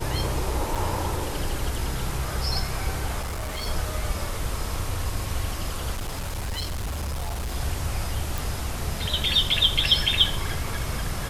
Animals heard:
Common Bulbul, Meyer's Parrot